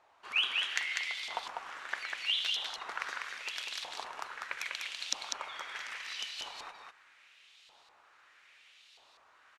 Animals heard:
Iiwi